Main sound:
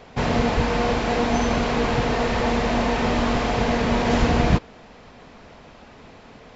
fan